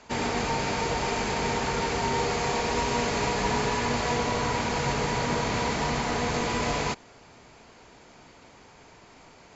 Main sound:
fan